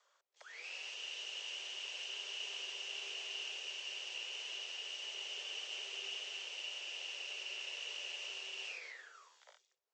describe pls
I recently got a battery operated frother with a french press that I recently pruchased. I quickly found out that it had a cool sound to it and of course I sampled it.
frother, noise